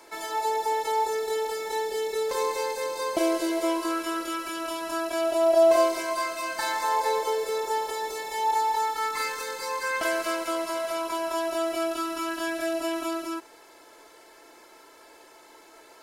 Texas Ranger 005
Electric dulcimer kind of synth part
electronica, thin